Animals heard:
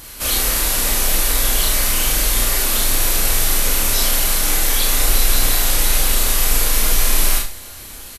Hawaii Amakihi, House Finch